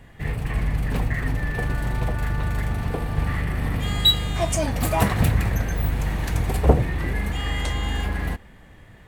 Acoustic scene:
bus